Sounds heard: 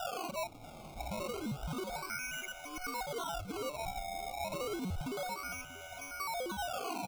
wind instrument and woodwind instrument, musical instrument, music